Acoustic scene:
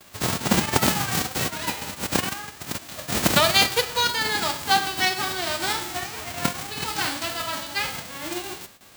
park